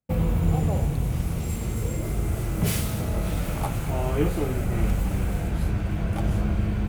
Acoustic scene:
bus